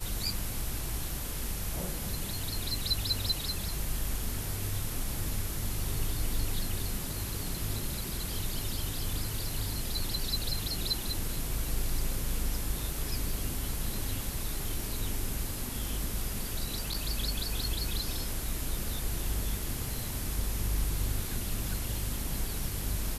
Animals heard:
Hawaii Amakihi